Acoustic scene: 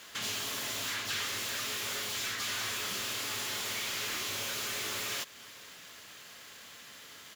restroom